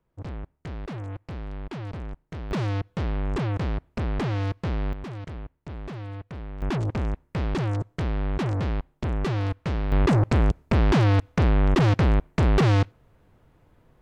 A distorted kick bass drum loop made with M-Audio Venom and analog subtractive synthesis. Only distortion used as effect in the synthesizer.
Recorded with Sony Sound Forge 10.